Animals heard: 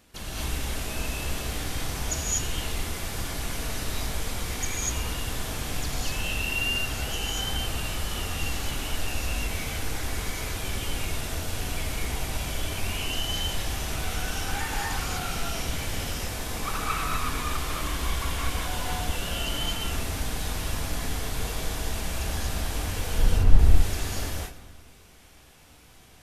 Blue-naped Mousebird